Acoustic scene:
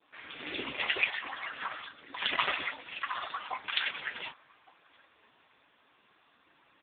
kitchen